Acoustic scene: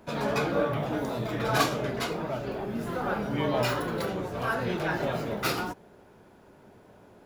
restaurant